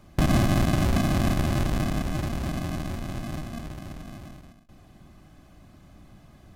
Retro, Explosion 06
Retro, explosion!
This sound can for example be triggered when a target is destroyed - you name it!
If you enjoyed the sound, please STAR, COMMENT, SPREAD THE WORD!🗣 It really helps!
blow, blow-up, bomb, boom, death, demolish, destroy, destruct, detonate, explode, explosion, game, retro, up